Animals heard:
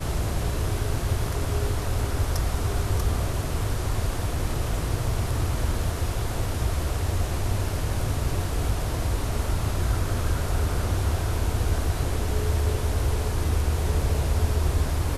American Crow